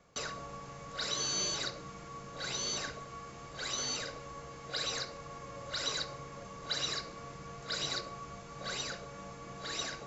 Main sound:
slide rail